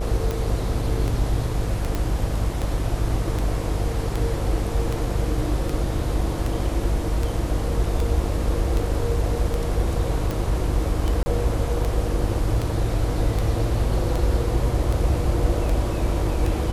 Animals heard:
Tufted Titmouse